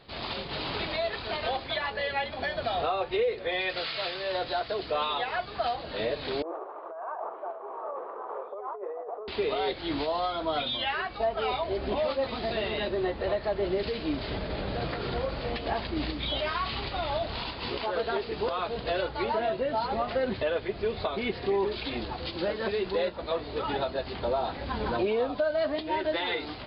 CRATO FEIRA
People buying spices on a quiet day at the streetmarket in Crato, Ceara Brazil-northeast
brazil, field-recording, market, portuguese, streetsellers, talking